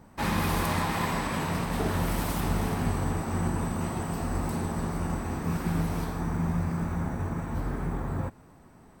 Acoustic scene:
elevator